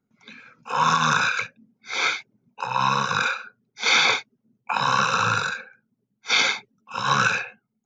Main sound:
throat clearing